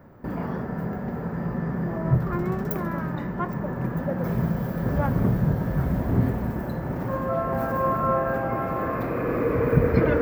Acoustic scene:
subway